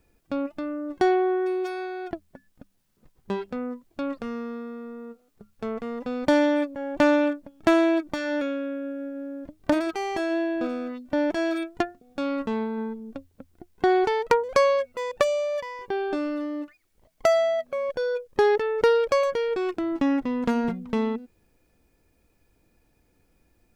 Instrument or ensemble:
acoustic guitar